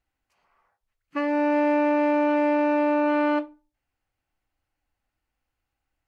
Sax Baritone - F2
Part of the Good-sounds dataset of monophonic instrumental sounds.
instrument::sax_baritone
note::F
octave::2
midi note::29
good-sounds-id::5300
baritone, F2, good-sounds, multisample, neumann-U87, sax, single-note